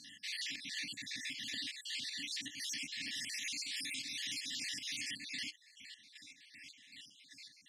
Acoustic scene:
subway station